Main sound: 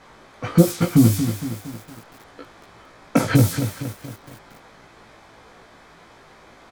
cough